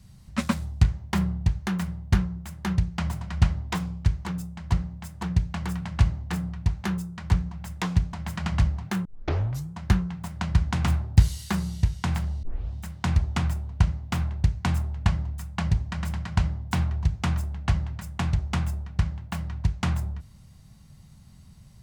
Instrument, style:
drum kit, jazz